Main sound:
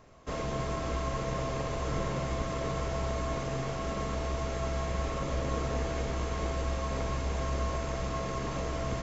fan